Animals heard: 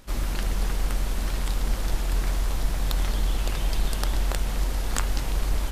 Purple Finch